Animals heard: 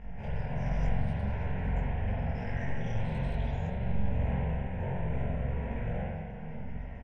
Black-throated Green Warbler